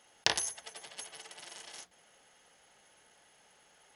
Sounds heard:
coin (dropping), domestic sounds and home sounds